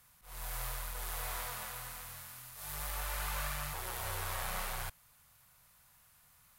biggish saw synth d a b e 198 bpm